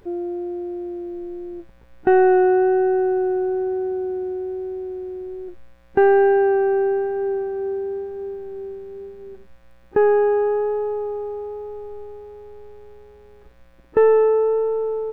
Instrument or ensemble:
electric guitar